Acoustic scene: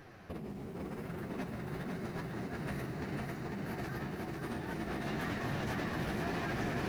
subway